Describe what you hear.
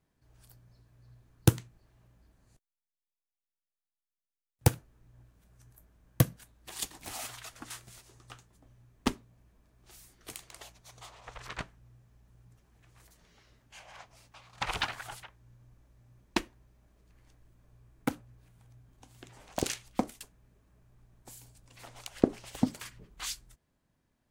Book Manipulations - Page turns, open, close
This is a close mono recording of the manipulation of a large bible. Opening and closing, thumping the cover, etc. Enjoy!
bible, book, cover, flick, flip, hit, page, pages, thump, turn